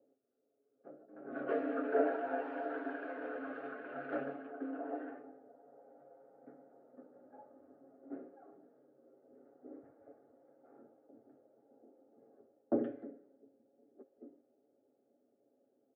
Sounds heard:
door open close, toilet flushing